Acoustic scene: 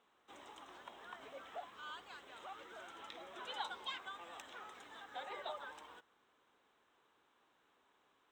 park